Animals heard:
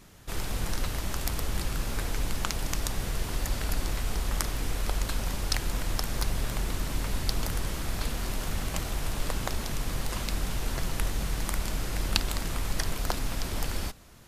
Black-throated Green Warbler